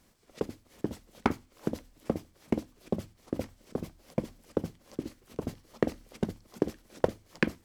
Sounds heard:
run